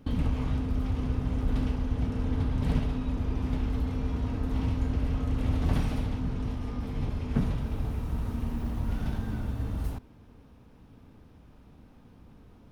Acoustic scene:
bus